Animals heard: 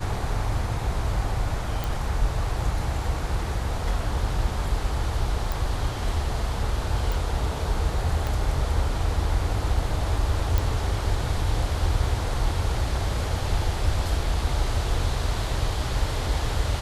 Blue Jay